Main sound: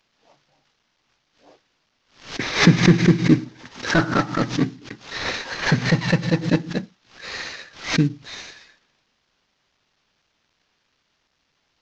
laughter